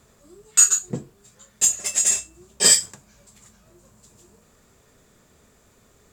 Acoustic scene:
kitchen